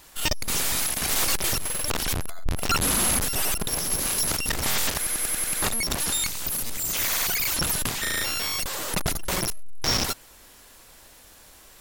Glitch Sounds
Made by importing an application using Audacity's "Import raw data" feature.